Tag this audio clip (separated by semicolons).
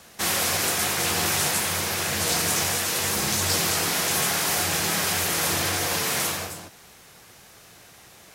bathroom; shower; water